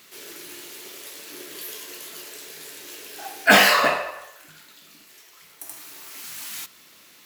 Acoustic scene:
restroom